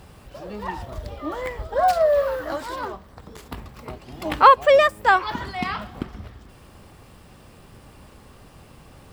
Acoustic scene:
park